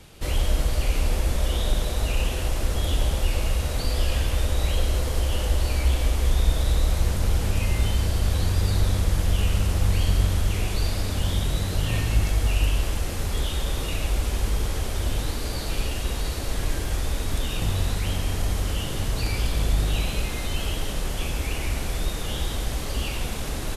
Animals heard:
Eastern Wood-Pewee, Red-eyed Vireo, unidentified bird